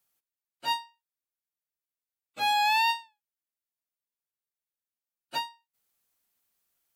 cartoon whining
cartoon-appearance, chord, whining, appearance, cartoon, whine, chords